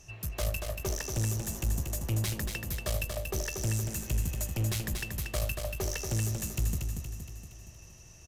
over tape
boss drum machine loop recorded to reel to reel tape with textural sounds in the background, then sampled with a k2000
analog, drumloop, percussion, processed, tape, texture, warm